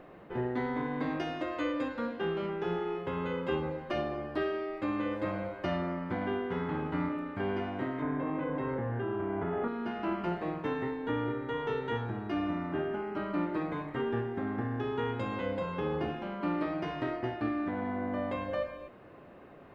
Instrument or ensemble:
solo piano